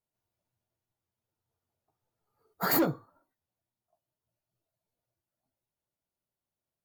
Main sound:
sneeze